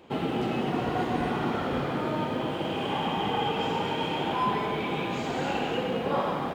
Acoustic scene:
subway station